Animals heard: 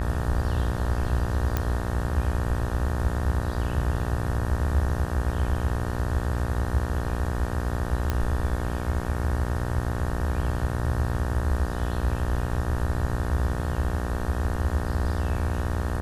Red-eyed Vireo